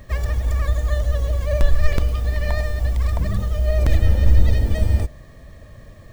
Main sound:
mosquito